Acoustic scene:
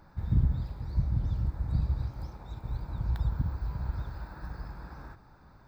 park